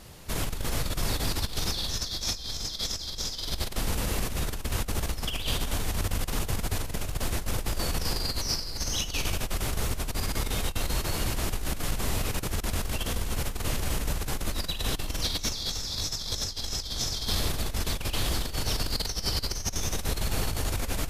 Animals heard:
Black-throated Blue Warbler, Eastern Wood pewee, Ovenbird, Red-eyed Vireo